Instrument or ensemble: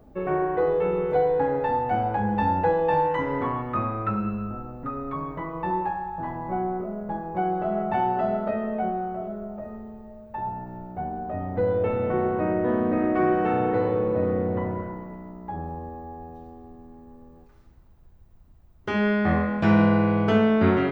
solo piano